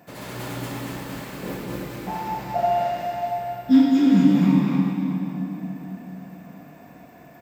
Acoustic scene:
elevator